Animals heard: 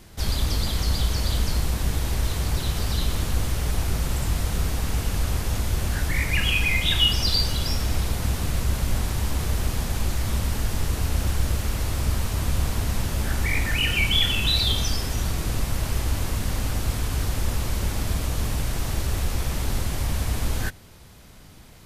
Ovenbird, Swainson's Thrush